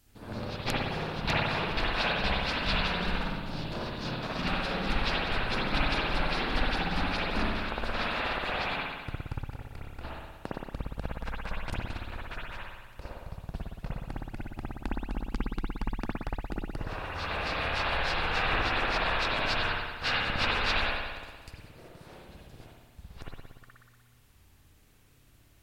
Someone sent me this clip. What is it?
touching a paper cup